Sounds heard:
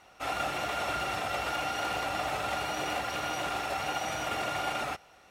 coffee machine